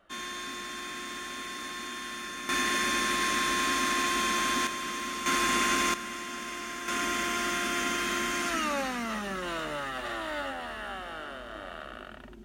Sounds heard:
domestic sounds and home sounds